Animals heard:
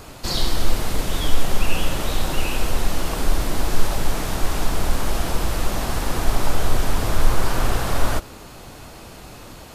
Ovenbird, Scarlet Tanager